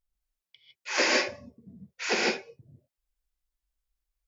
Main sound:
sniff